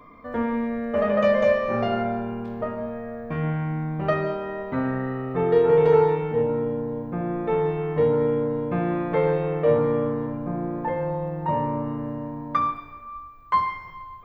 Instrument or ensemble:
solo piano